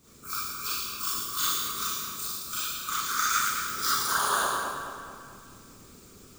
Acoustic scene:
restroom